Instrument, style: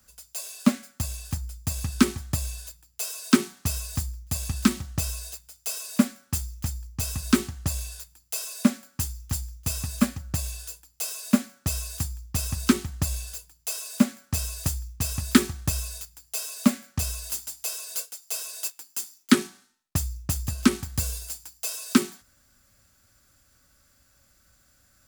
drum kit, hiphop